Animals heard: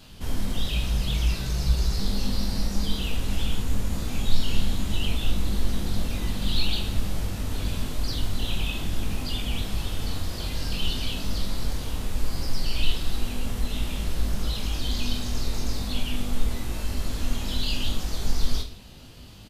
Black-and-white Warbler, Black-throated Blue Warbler, Ovenbird, Red-eyed Vireo